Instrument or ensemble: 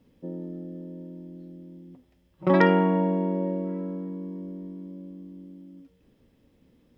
electric guitar